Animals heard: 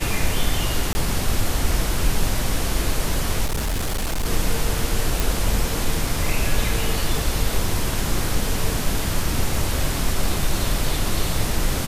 Ovenbird, Swainson's Thrush